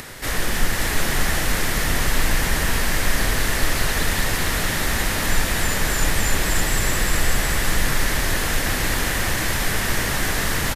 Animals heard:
Golden-crowned Kinglet